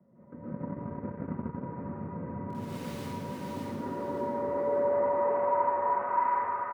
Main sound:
valve